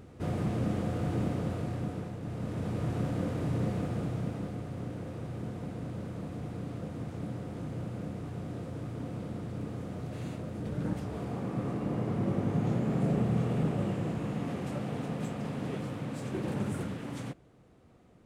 driving with city bus
bus travel, driving in city - bus
Recording: Tascam HD-P2 and BEYERDYNAMIC MCE82;